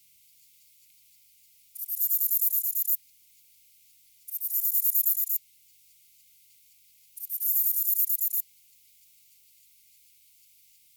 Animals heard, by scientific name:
Sorapagus catalaunicus